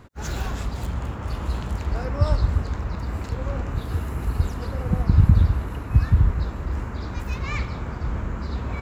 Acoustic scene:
park